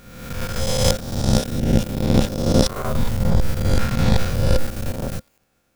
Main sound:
mosquito